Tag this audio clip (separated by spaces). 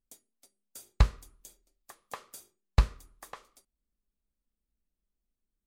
drum reggae loops